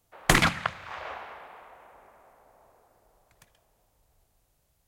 Haulikko, kaikuvia kaksoislaukauksia ulkona / A shotgun, echoing double shots, exterior
Ampumista ulkona, kaikuvia laukauksia vähän kauempana.
Paikka/Place: Suomi / Finland / Vihti, Leppärlä
Aika/Date: 14.10.1984